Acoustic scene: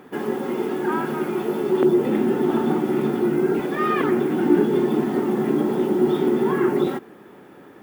park